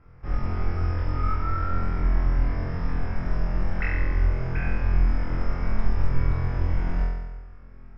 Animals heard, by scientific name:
Leptodactylus podicipinus